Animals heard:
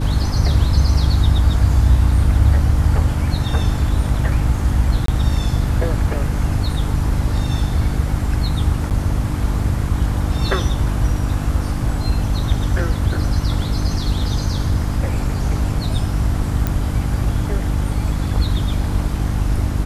American Goldfinch, Blue Jay, Common Yellowthroat